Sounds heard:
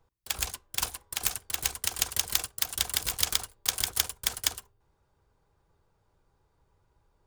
typewriter, typing, domestic sounds and home sounds